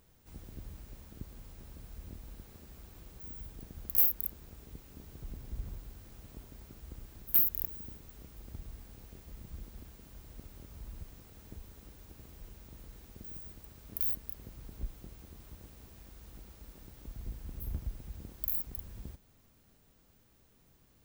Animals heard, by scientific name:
Isophya tosevski